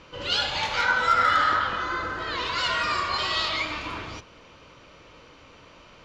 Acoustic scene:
park